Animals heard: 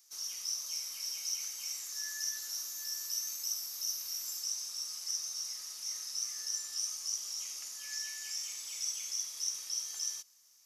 Blue-gray Saltator, Cinereous Tinamou, White-winged Becard